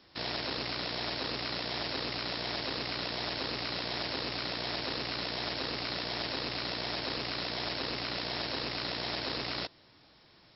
Static noise sound effect.
Noise, Sizzle